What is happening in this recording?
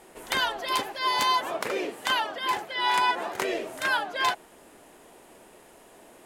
BLM 2 Protest Lisbon Portugal June 2020
Sounds from the Black Lives Matter protest in Lisbon June 2020.
Blacklivesmatter, Lisbon, Protest